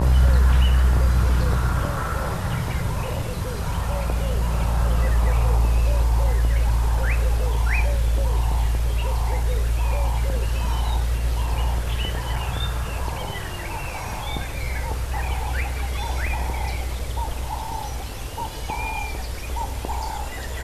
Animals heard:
Ring-necked Dove, Slate-colored Boubou